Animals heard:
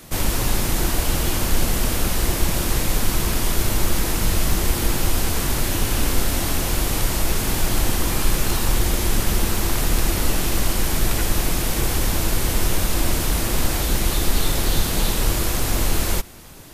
Ovenbird